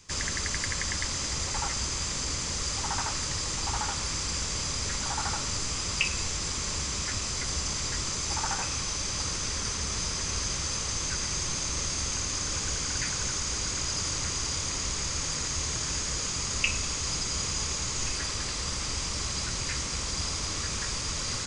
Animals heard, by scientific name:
Boana bischoffi, Boana prasina, Sphaenorhynchus surdus